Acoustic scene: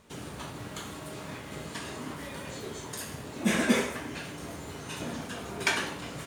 restaurant